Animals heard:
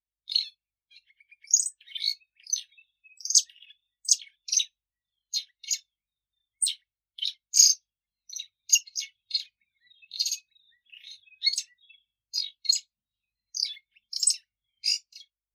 White-browed Robin-Chat, White-browed Sparrow-Weaver